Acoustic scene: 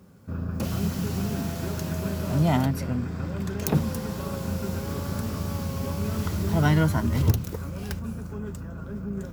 car